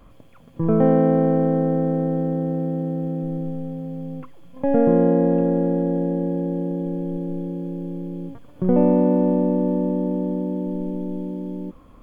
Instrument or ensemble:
electric guitar